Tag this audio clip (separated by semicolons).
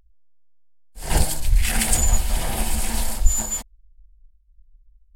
CZ; Czech; Pansk; Panska; wheelbarrow